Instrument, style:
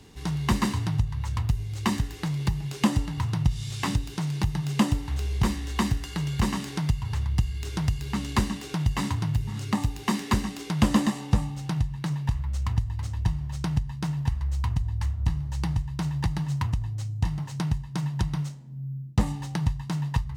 drum kit, latin